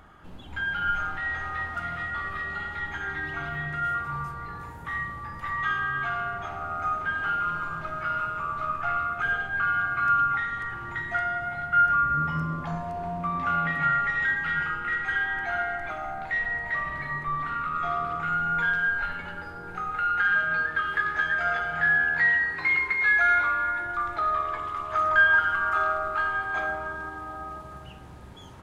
ice cream truck in Hermosillo Sonora México \ Carrito de las nieves\ Helados